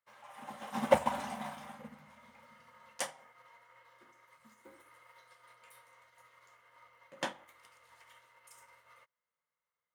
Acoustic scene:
restroom